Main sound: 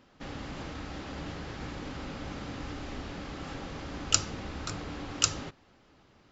valve